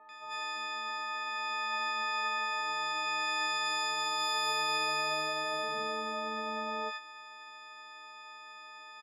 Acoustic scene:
street